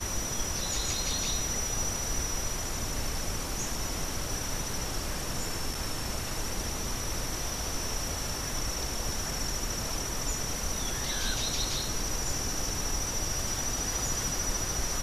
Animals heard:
Cinnamon Bracken-Warbler